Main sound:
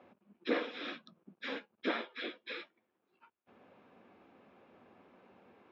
sniff